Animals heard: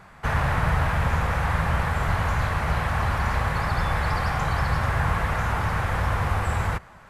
Black-capped Chickadee, Common Yellowthroat, Northern Cardinal